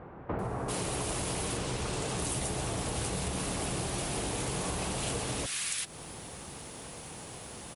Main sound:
rain